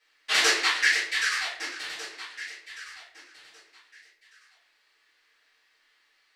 synth sound processed using camel phat and delay
delay, fx, processed